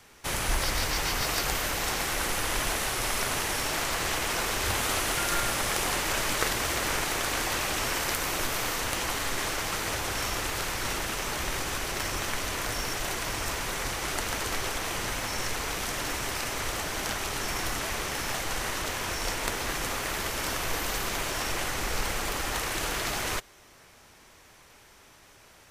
Stereo field recording of a late summer evening. A bit of thunder.
evening, thunder, crickets, quiet, field-recording, summer, bugs